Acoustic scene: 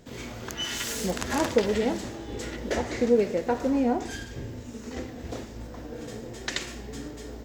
crowded indoor